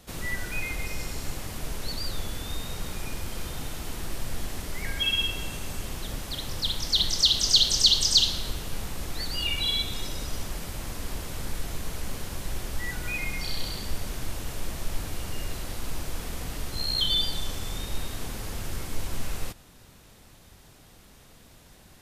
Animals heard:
Eastern Wood pewee, Hermit Thrush, Ovenbird, Wood Thrush